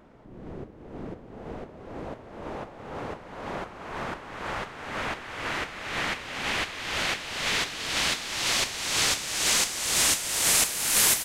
A white noise sweep ran through a compressor sidechain.